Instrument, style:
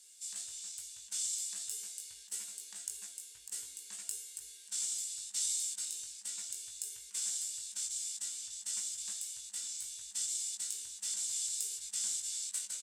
drum kit, rock